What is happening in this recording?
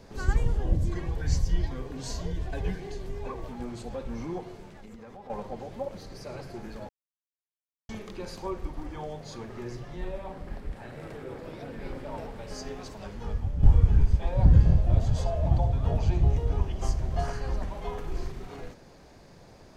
streets of montpellier 001
"field recording" at Montpellier
field-recording, street, montpellier